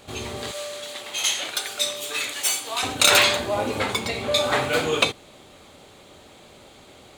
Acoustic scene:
restaurant